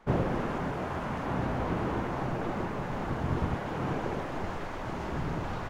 full thuderstorm
Full thunderstorm which is clean with no distortion and close to peak level. Multiple loud claps and rumbles. - Recorded with a high quality mic direct to computer.